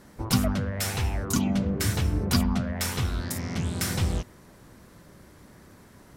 Strange Theme
Theme for some video material, ending credits etc...?
rhythmic, theme